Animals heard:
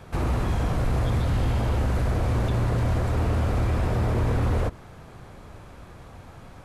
Red-winged Blackbird